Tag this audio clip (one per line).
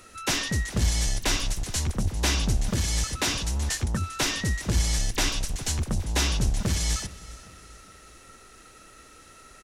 atmosphere
beat
beats
breakbeats
chill
distorsion
dj
downbeat
electro
elektro
fun
glitch
glitchy
gritty
hard
hiphop
jam
loop
minilogue
monotribe
ms20
oizo
phat
producer
programmed
rhytyhm
synth
techno